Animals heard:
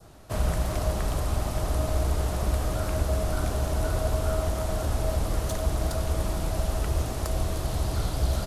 American Crow